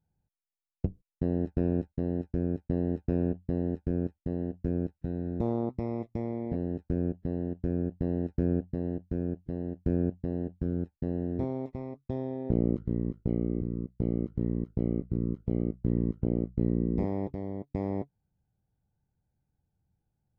Song2 BASS Fa 4:4 80bpms
Bass, 80, rythm, Fa, Chord